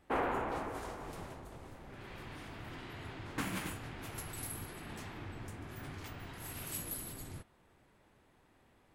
Indoor Guns
Indoor Ranch sound. TEXAS GUNS.